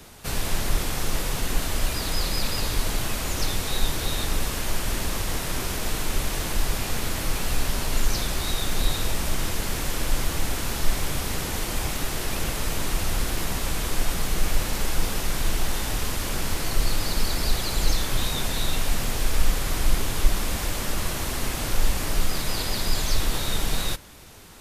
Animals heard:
Mountain Chickadee, Yellow-rumped Warbler